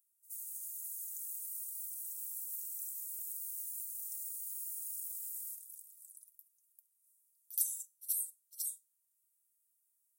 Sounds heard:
running water